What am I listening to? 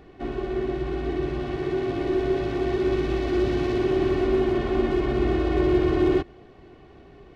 Breaking the Atmophere (The Wait)
A single hit cinematic sound